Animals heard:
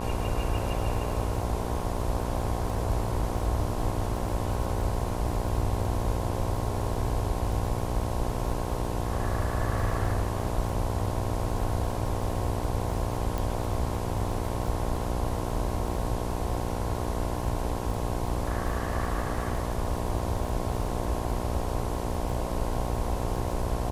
Northern Flicker, unidentified bird